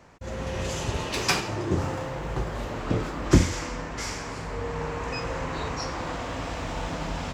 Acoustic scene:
elevator